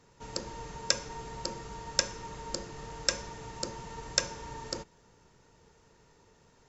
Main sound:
valve